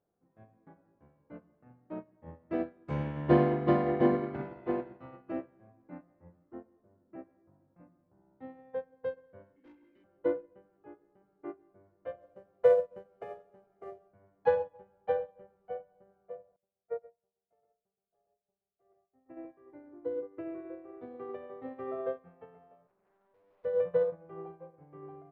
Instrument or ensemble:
solo piano